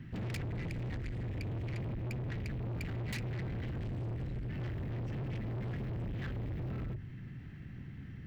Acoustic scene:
car